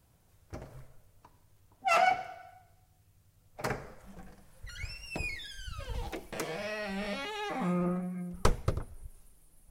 Door Creak
Recorded this while going to the loo in a camping trip. The door was pretty creaky so I decided to record it because it could be a good sound effect. Of course I didn't have any equipment with me so the sound was recorded on my phone, which is why it's a bit echoey and shabby.